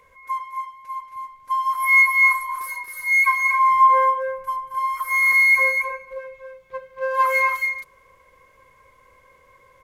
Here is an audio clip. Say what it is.
Flute Play C - 11
Recording of a Flute improvising with the note C
Flute, Instruments, Acoustic